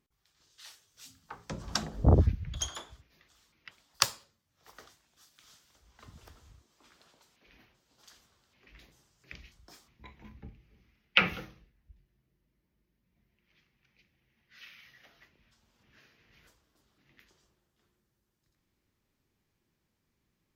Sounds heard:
door open close, footsteps, light switch, wardrobe drawer open close